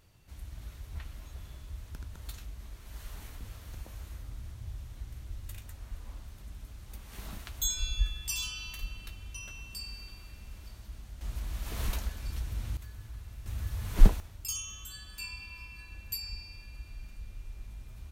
wind chimes 04.10.2018 17.21
This sound was record on my country house.
wind, chimes, field-recording